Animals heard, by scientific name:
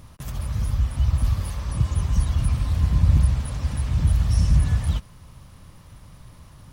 Velarifictorus micado